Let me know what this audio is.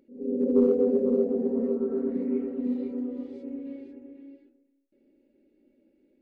A ghost chant. Made with Audacity